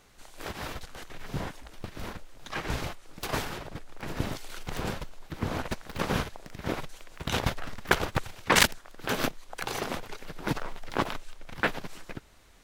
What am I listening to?
snowshoe steps 01
Walking around on various snowy surfaces in a pair of snowshoes. Some snow is soft, some crunchy, some icy. Recorded with an AT4021 mic into a modified Marantz PMD661.
winter, foley, nature, crunch, outside, snowshoes, ice, snow, footsteps, field-recording